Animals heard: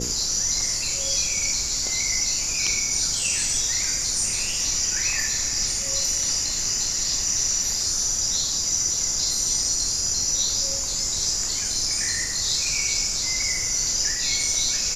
Black-billed Thrush, Buff-throated Saltator, Paradise Tanager, Plumbeous Antbird, White-rumped Sirystes, unidentified bird